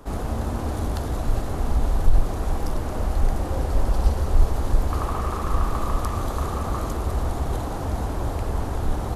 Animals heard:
Yellow-bellied Sapsucker